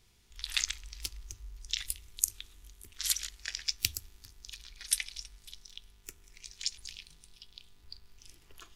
Blood Drips Tomato
Studio recording of tomatos being squished. Very good for organs stab effects and so on.
blood, drips, sfx, squish, vegetables